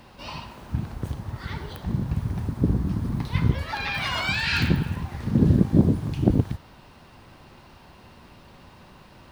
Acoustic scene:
residential area